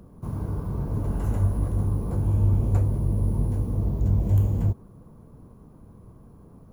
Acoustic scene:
elevator